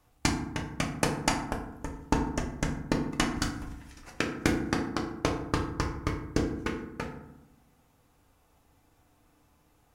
pen hitting paper
hitting, paper, pen